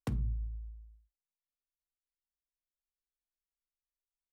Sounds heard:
bass drum, drum, percussion, musical instrument, music